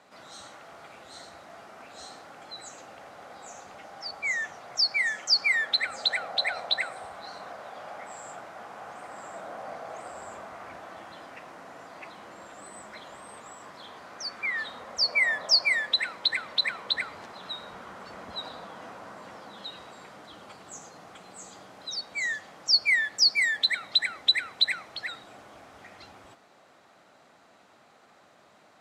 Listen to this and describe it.
This very happy bird-song was recorded in Late winter/very early spring of 2012. It was a cold, partly sunny morning after a cold night, yet this red male cardinal was singing proud and loud. Recorded in a small town, with some traffic sounds in the back. Also, if you listen close enough you will hear some starlings in the background with their waking up chorus. Recorded using the Handy/Zoom H4N recorder and a Samson C0-2 microphone mounted inside my home-built parabolic reflector.